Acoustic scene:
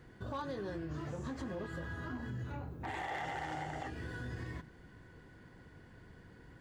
cafe